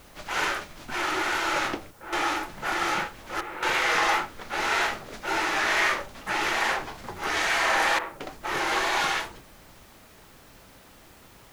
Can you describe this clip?
goats milking in plastic bucket
Farmer milking a goat by hand. Bucket is half-full of milk. Goats and bucket stands on a wooden platform.
bucket, chevre, full, Goat, lait, Milking, plastic, plastique, plein, seau, traite